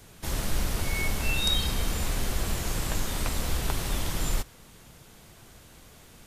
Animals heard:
Black-and-white Warbler, Golden-crowned Kinglet, Hermit Thrush